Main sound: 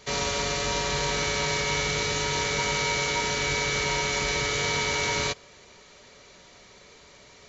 pump